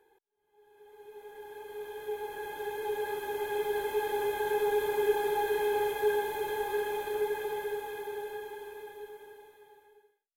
Run Now
A warbling suspenseful pad sound.
edison, eerie, pad, single-hit, warble